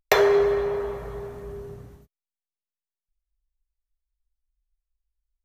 mb knuckle-04
Made from different sounds recorded from my metal thermos (24 oz) bottle by striking it with my hand. Recorded on iPhone
clank, ding, copper, ting, tin, pail, hit, percussion, strike, impact, steel, metallic, metal, sound, rhythm, iron, pot, pang, dispose, pan, percussive, foley, bottle, clang